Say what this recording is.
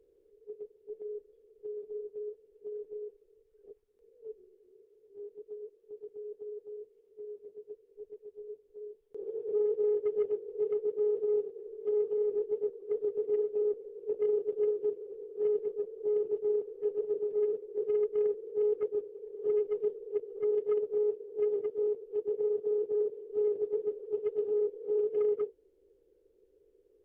OK2BVG QSO
Part of special permitted radio traffic on days of the 100th anniversary of Titanic tragedy. Czech amateur radio station OK2BVG in contact on 502,4 kHz (frequency similar to Titanic MGY station used frequency) with German station sending on 3538 kHz. Received in JN79ND location.